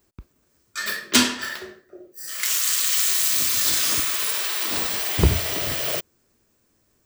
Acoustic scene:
restroom